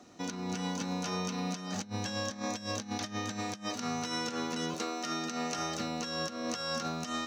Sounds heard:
acoustic guitar, guitar, plucked string instrument, musical instrument, music